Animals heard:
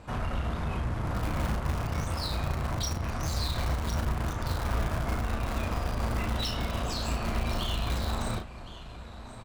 Gray Catbird, Red-winged Blackbird